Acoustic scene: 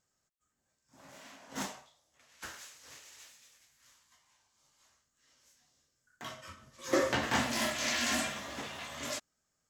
restroom